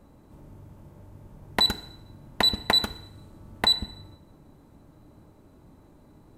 Pressing coffee machine buttons and they peep. This is DeLonghi coffee machine.
XY-Stereo.